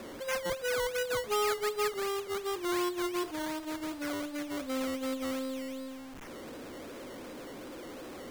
Part of the Good-sounds dataset of monophonic instrumental sounds.
instrument::sax_alto
note::C
good-sounds-id::6632
mode::natural minor